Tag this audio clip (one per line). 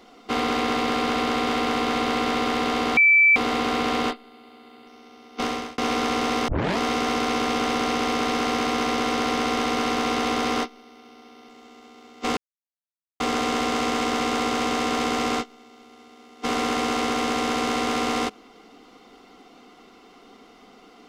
Kulturfabrik
Synthesizer